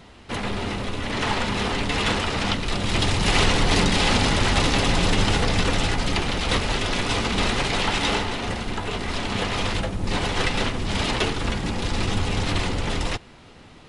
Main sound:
rain